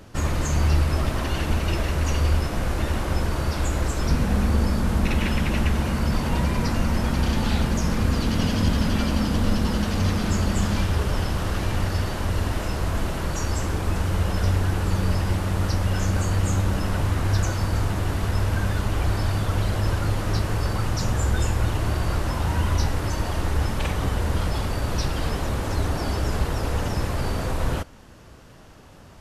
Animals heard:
Hoffmann's Woodpecker, Ringed Kingfisher